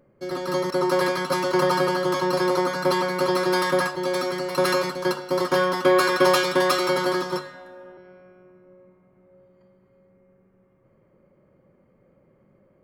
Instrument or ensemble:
dan tranh